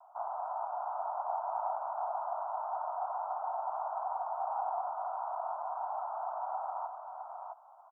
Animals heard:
Tufted Titmouse